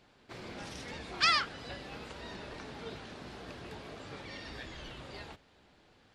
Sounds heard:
gull and seagull, bird, wild animals, animal